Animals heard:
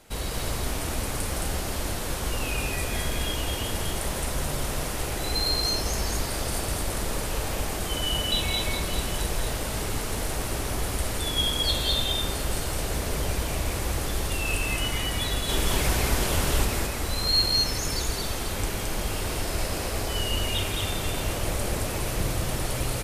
Black-headed Grosbeak, Hermit Thrush